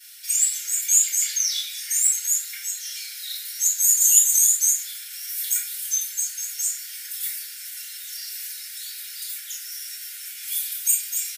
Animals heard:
Red-cheeked Cordonbleu